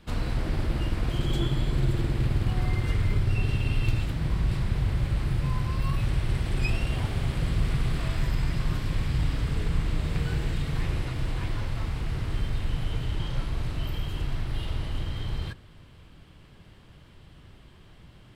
SEA 8 Cambodia, Phnom Penh, City Atmo, Heavy Traffic at Crossroad (binaural)
Heavey traffic at crossroad in Phnom Penh / Cambodia
Whistles of police men, honking, all kinds of vehicles passing,
binaural recording
Date / Time: 2017, Jan. 05 / 18h24m